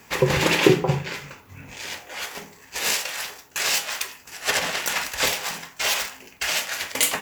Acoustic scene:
restroom